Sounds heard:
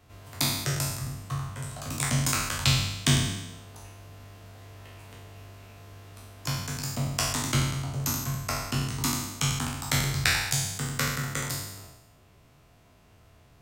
keyboard typing